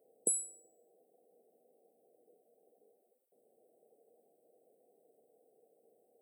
Triangle hard open sound
idiophone, percussion